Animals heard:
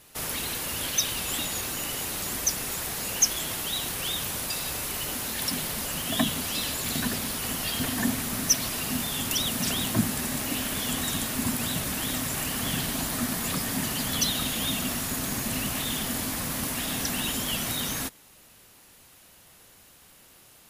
Red-backed Scrub-Robin